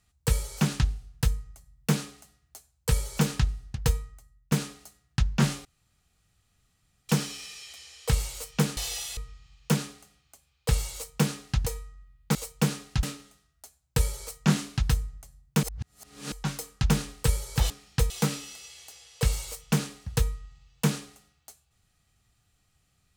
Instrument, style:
drum kit, hiphop